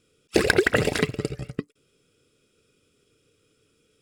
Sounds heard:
gurgling, water